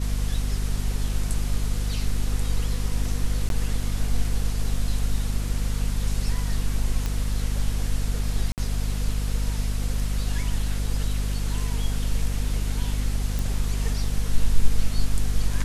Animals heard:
Chinese Hwamei, Hawaii Amakihi